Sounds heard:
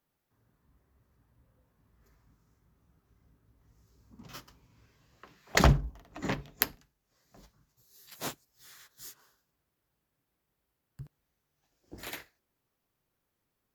window open close